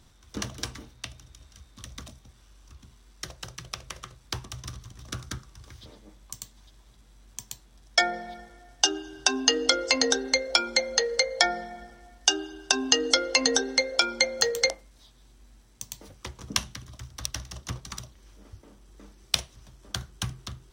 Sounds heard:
keyboard typing, phone ringing